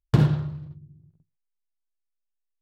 EQ'ed and processed C1000 recording of a good old metal bin. I made various recordings around our workshop with the idea of creating my own industrial drum kit for a production of Frankenstein.